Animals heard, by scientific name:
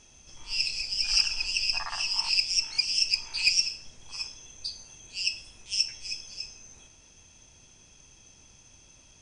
Dendropsophus minutus, Dendropsophus nanus, Phyllomedusa sauvagii, Pithecopus azureus, Scinax fuscovarius